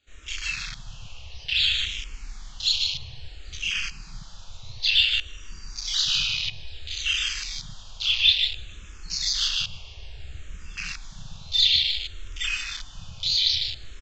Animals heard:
Black-capped Chickadee, Black-throated Green Warbler, Eastern Wood pewee, Ovenbird, Red-eyed Vireo, Scarlet Tanager